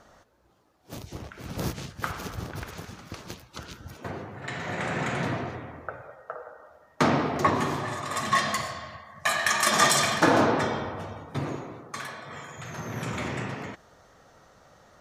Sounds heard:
cutlery dishes, footsteps, wardrobe drawer open close